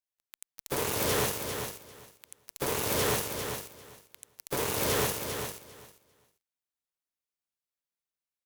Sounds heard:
fire